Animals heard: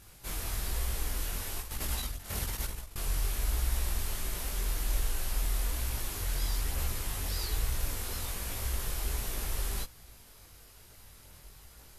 Hawaii Amakihi